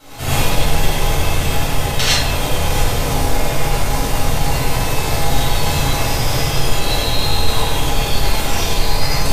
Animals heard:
Red-breasted Nuthatch, White-breasted Nuthatch, Winter Wren